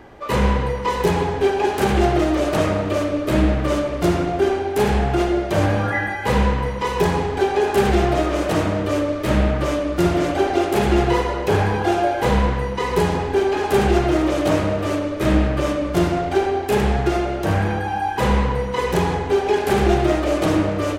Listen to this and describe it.
Funny Background Music Orchestra
Title: Trouble
Genre: Comedy, Trouble, Orchestra
One of my old composition trying to explore the Harmonic Minor Scale.
background, brass, film, funny, game, movie, orchestra, percussion, string, triangle, trouble, video, violin, woodwind